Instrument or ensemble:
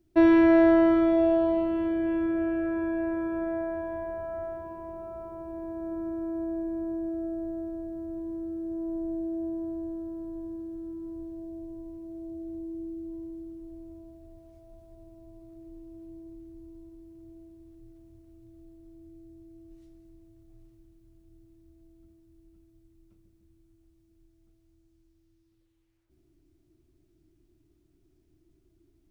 grand piano